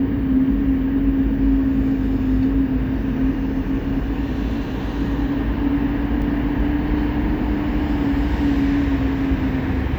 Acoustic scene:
street